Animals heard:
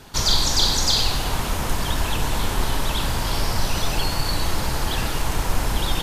Black-throated Green Warbler, Ovenbird, Pine Warbler, Red-eyed Vireo